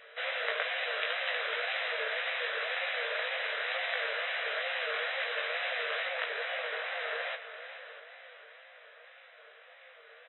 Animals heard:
Black-and-white Warbler